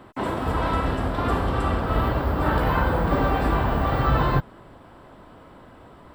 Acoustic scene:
subway station